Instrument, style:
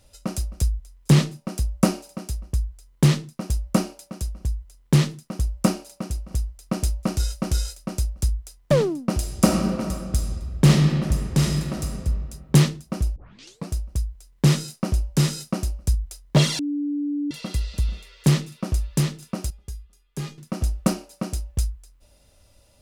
drum kit, middleeastern